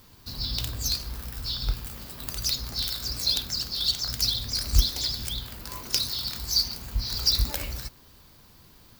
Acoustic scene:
park